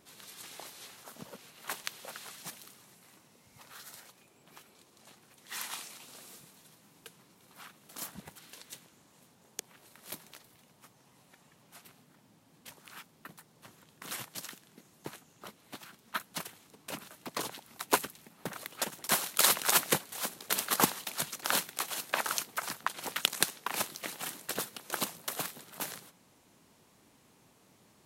A walk in the woods
Waking up in the woods, something spooked me, so I had to find something to calm me down.
bird, birds, drink, garden, urban, woods